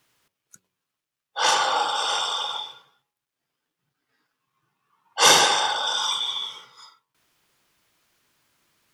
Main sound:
sigh